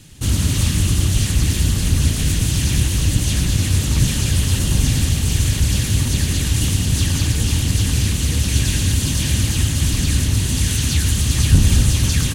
Ambi - Electrical lines ticling in wind - binaural stereo recording DPA4060 NAGRA SD - 2012 12 02 Mamau, Auberlin
This is a binaural audio recording, so for most true to nature audio experience please use headphones.